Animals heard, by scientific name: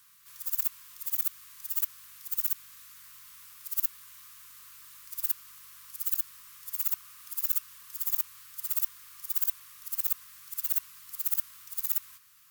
Platycleis albopunctata